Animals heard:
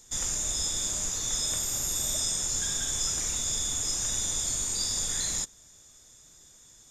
Tawny-bellied Screech-Owl